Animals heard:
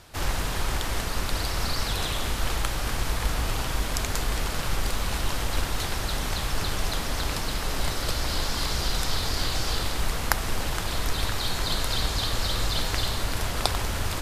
Mourning Warbler, Ovenbird